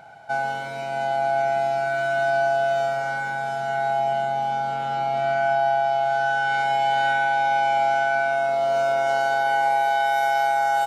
Thunderbolt 1000AT Waikiki Public Library
Honolulu, Hawaii. Thunderbolt 1000AT near the Waikiki Public Library. Wednesday July 1, 2015 at 11:45 AM. Siren is set on chopper level 7. Can faintly hear a Modulator 3012 wind down in the background.